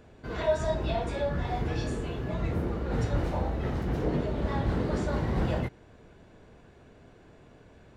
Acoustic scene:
subway